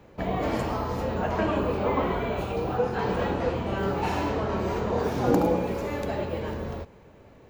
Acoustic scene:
cafe